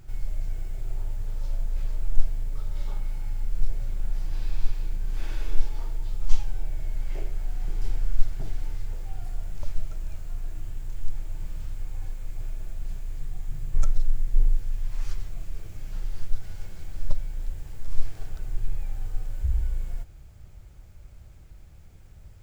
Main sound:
mosquito